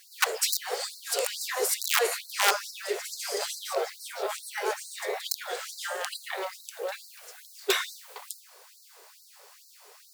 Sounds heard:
chatter, conversation, human group actions, speech, human voice